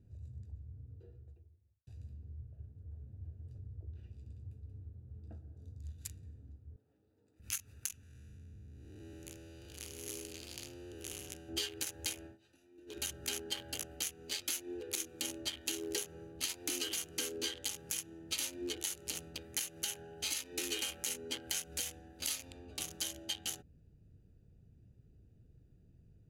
I've record my play on berimbau for some time. Recorded on Tascam Dr07MKII.
berimbau, string